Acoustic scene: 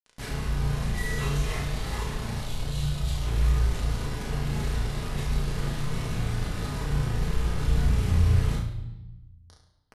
bus